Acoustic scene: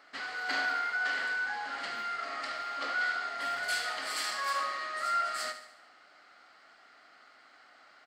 cafe